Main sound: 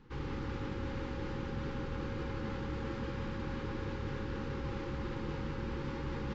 fan